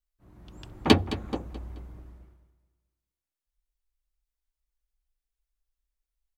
unlocking Car
car, vehicle